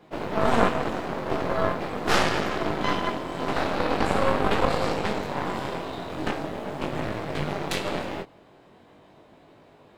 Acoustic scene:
subway station